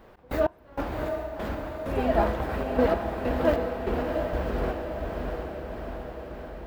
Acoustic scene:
subway station